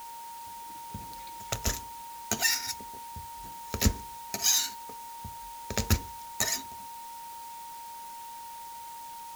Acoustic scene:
kitchen